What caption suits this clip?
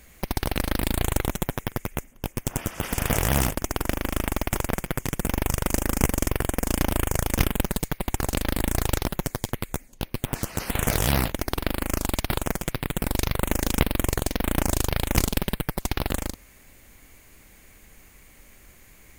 Spoke Spinna 04
Da spoke, da spins, da storted. Field recording of a bike tire spinning, ran through several different custom distortions.
click, distorted, bicycle, spoke, weird, static, noise